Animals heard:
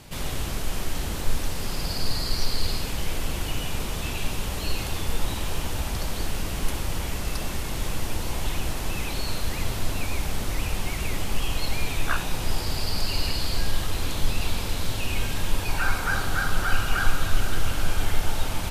American Crow, American Robin, Blue Jay, Eastern Wood pewee, Hooded Merganser, Pine Warbler